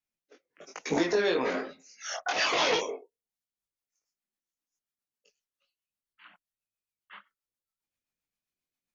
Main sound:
cough